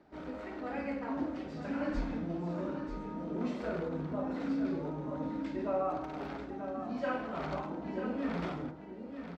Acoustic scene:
cafe